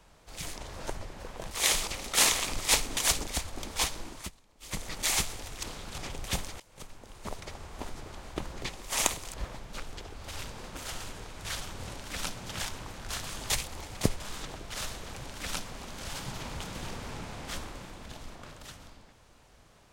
Running, on path through forest, dirt ground, leaves, footsteps, NOTL, 2011
On dirt path with leaves in forest, running, Niagara-on-the-Lake (2011). Sony M10.
footsteps, forest, running